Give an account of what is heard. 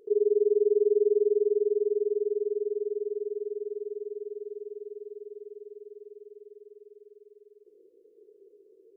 wine glass vibrato creepy